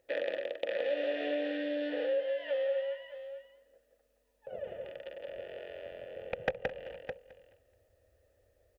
Recording of a very annoying squeaking kitchen door, using a home-made contact mic stuck to the door with heavy duty sticky-tape.Sorry, there is a bit of background noise on the recording coming from the TV in the next room. Should still be usable, though.afterwards I oiled the hinges on the door as it was driving me mad :)